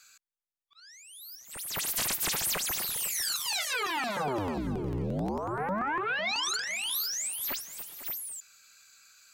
spacey rising pulse
space, synth